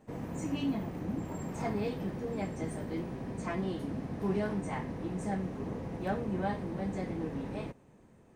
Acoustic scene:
bus